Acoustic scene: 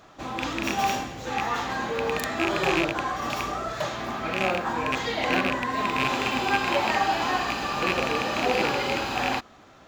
cafe